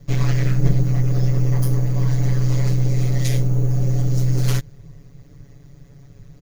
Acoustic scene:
kitchen